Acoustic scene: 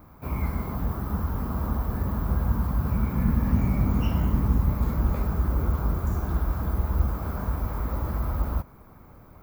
park